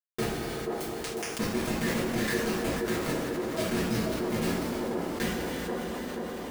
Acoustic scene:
subway